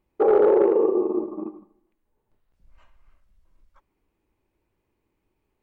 Me making raptor noises with a slight echo and a pitch shift. A few of them are much deeper, like a t-rex. I get slightly choked in the middle